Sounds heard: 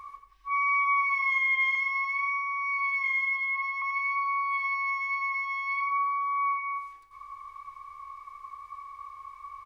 wind instrument and woodwind instrument, musical instrument, music